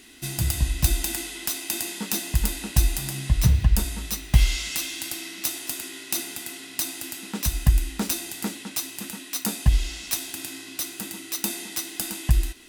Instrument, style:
drum kit, jazz